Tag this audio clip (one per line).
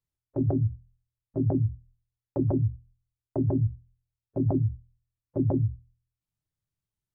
Mongo
Synth
Analog
W0
Modular